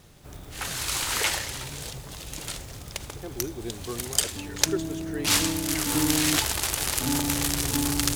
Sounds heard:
crackle, fire